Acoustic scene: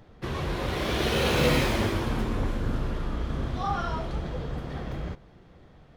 residential area